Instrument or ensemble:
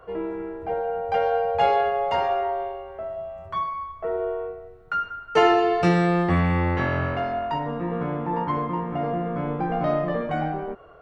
solo piano